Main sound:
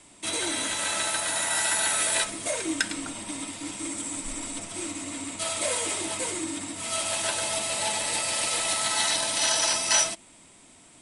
power saw